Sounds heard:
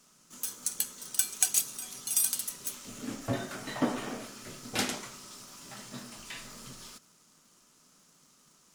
cutlery dishes, running water